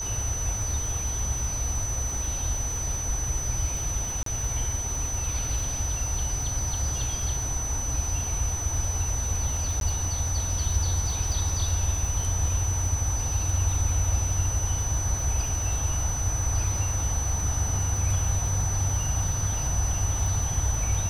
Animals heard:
Ovenbird, Red-eyed Vireo